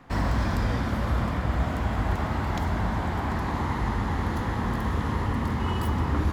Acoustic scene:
street